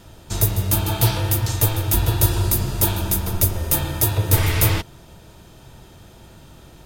trip hammer
groovy, percs, beats, r, funky